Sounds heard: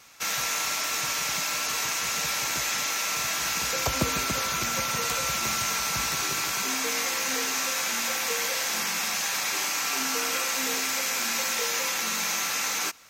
phone ringing, vacuum cleaner